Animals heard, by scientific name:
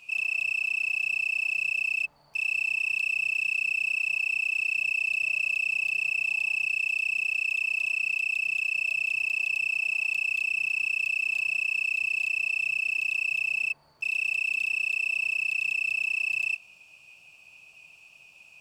Oecanthus dulcisonans